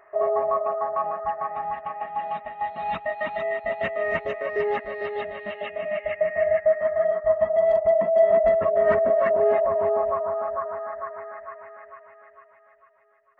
gated ambient synth moment